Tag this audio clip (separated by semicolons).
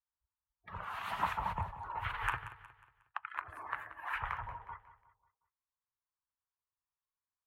Book; book-grab; close-book; grabbing-book